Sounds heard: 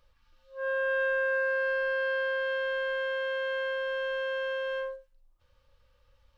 wind instrument and woodwind instrument, musical instrument, music